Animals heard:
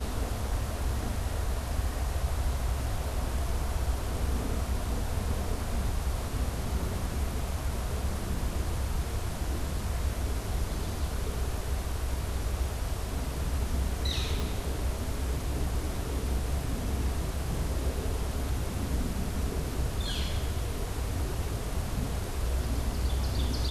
Northern Flicker, Ovenbird